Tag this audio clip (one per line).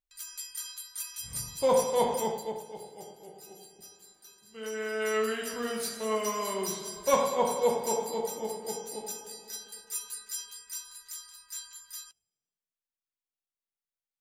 Christmas
hohoho